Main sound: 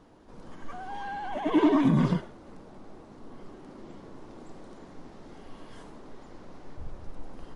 horse neigh